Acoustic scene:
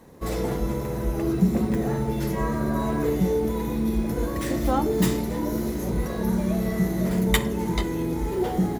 crowded indoor